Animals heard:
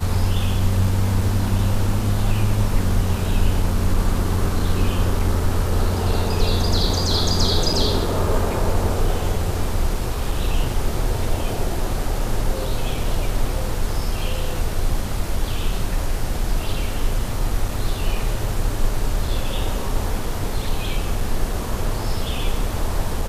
Ovenbird, Red-eyed Vireo